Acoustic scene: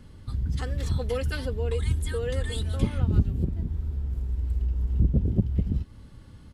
car